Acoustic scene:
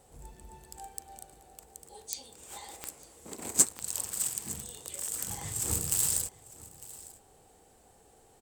elevator